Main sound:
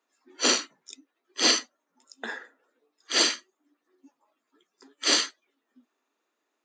sniff